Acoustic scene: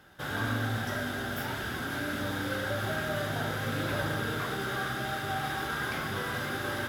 cafe